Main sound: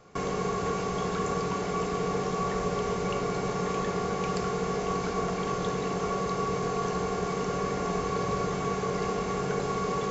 pump